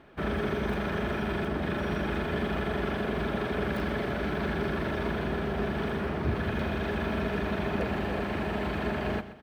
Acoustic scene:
street